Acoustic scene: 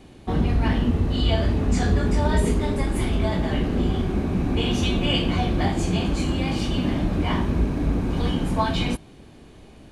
subway